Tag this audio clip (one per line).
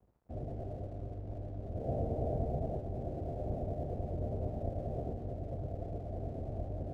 faint
hiss
interference
longwave
noise
radio
shortwave
signal
tube